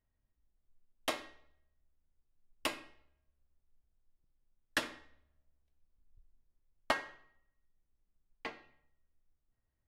Metal surface hit
Sound made by hitting an old metal lamp with a wooden handle.
clang, hit, impact, metal, metallic, percussion, strike, ting